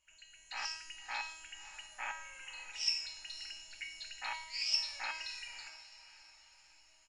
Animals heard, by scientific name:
Dendropsophus minutus, Dendropsophus nanus, Leptodactylus podicipinus, Physalaemus albonotatus, Pithecopus azureus, Scinax fuscovarius